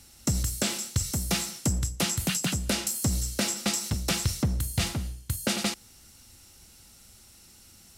another classic break
made with a Roland MC-303 (this is not a factory pattern!)
breakbeat, jungle